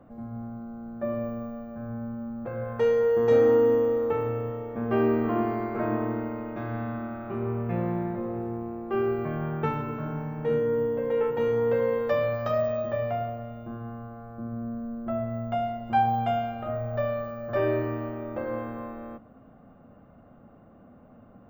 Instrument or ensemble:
solo piano